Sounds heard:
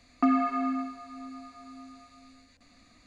keyboard (musical), musical instrument, music